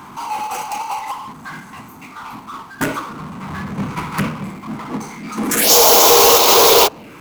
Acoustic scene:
restroom